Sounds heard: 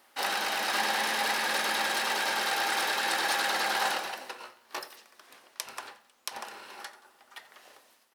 engine, mechanisms